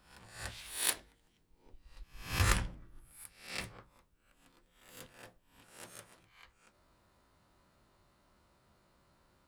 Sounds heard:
slam, door, domestic sounds and home sounds